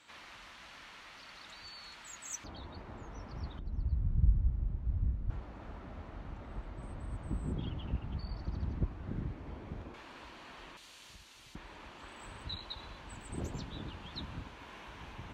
Birds singing in a tree by a streM